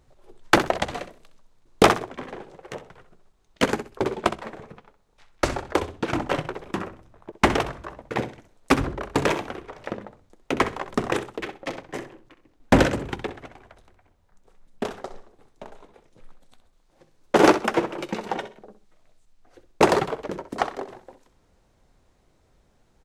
Bashes and clangs various
Various bashing and clanging elements for car crash effects.